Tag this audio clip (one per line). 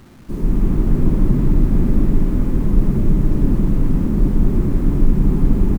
aeroplane
aviation
airplane
aircraft